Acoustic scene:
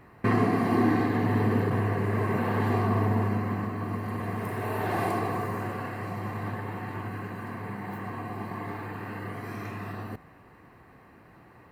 street